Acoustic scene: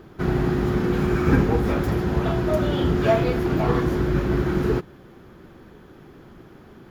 subway